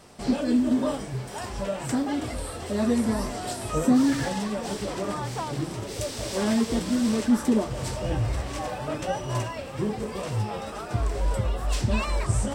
funfair France ambiance and barker
A large fun fair in Lyon France. Two barkers talking, people passing by electronic noises and music in the background. Stereo. Recorded with a Marantz PMD 660, internal mic.
Funfair, crowd, ambiance, France, barker